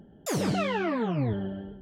Going through a portal to another dimension, laser weapon being activated, warning signal, whatever crazy sci-fi situation you can think of, this sound will probably fit.
game, laser, space, power, electric, teleport, digital, future, science, sci-fi, electricity